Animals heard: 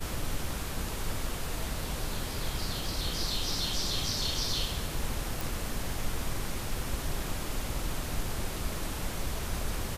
Ovenbird